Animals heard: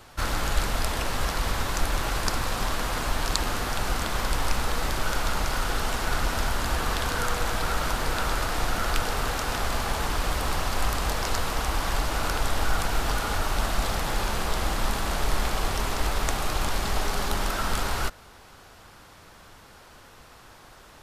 American Crow